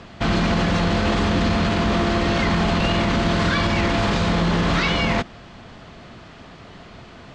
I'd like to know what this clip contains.
delaware approachingshore
Getting closer to Delaware on the Cape May-Lewes Ferry heading south recorded with DS-40 and edited in Wavosaur.